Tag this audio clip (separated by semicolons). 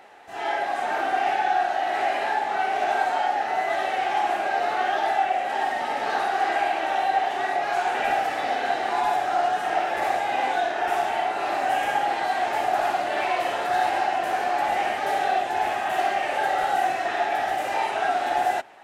angry; riot; crowd; noisy; Prison; loud; people; rowdy